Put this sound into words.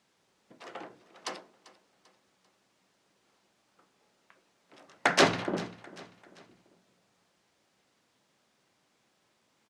Open/close door forcefully 1
A recording of someone opening a door and forcefully closing it, either out of carelessness or anger. I have left a large amount of blank space in between the opening and closing of the door so that if you want to have it, it is there. But it can always be taken out.
close, closing, door, doors, opening, shut, shutting